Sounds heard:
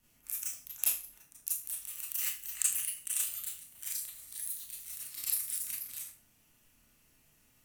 crackle